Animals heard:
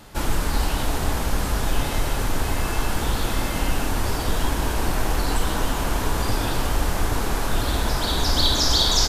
Ovenbird, Red-breasted Nuthatch, Red-eyed Vireo